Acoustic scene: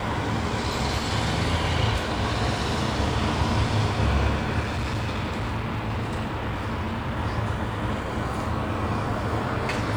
residential area